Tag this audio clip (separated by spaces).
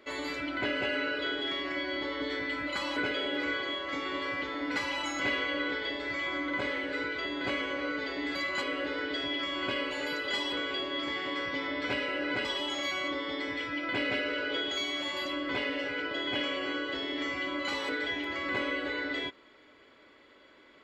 pedals loop guitar